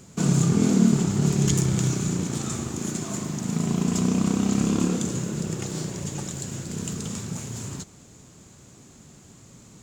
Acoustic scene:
residential area